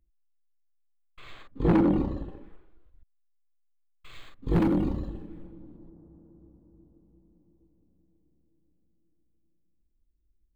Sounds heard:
animal